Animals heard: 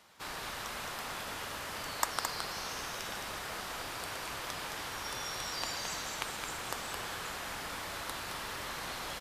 Black-capped Chickadee, Black-throated Blue Warbler, Black-throated Green Warbler, Blackburnian Warbler